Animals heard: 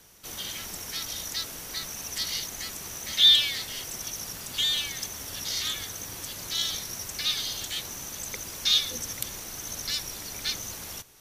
Egyptian Goose